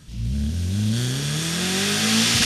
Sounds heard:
accelerating and revving and vroom, car, vehicle, motor vehicle (road), engine